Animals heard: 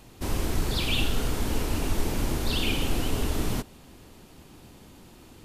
Red-eyed Vireo